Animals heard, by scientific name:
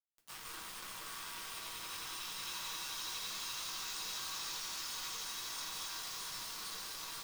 Neotibicen tibicen